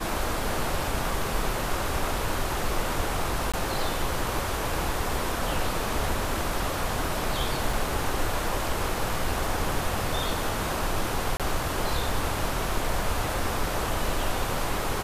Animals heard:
Blue-headed Vireo